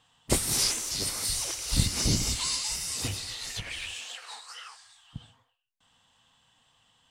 FX air escape
The sound of air escaping from a punctured inflatable.